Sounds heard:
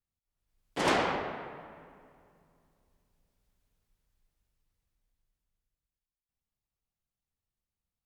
gunshot and gunfire, explosion